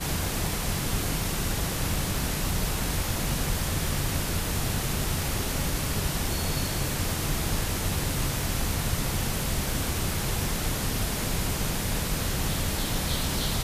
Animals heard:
Black-throated Green Warbler, Ovenbird